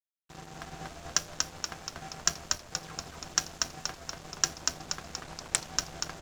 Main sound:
valve